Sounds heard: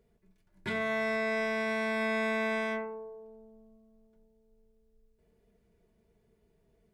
bowed string instrument, musical instrument, music